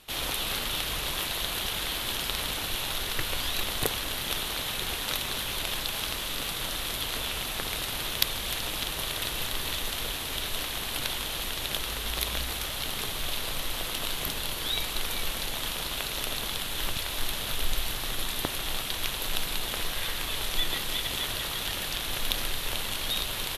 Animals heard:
Erckel's Francolin, Hawaii Amakihi